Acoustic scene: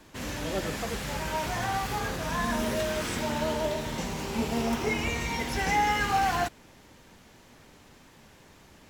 street